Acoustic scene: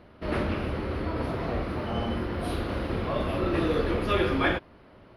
subway station